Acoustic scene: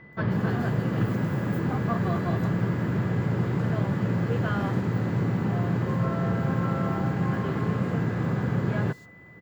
subway